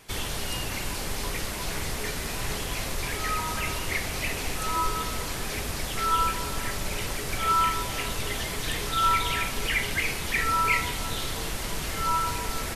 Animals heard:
Tropical Boubou, Yellow-whiskered Greenbul